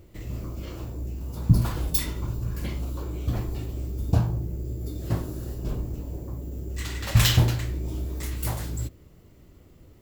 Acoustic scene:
elevator